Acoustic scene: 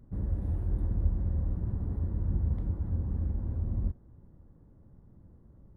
car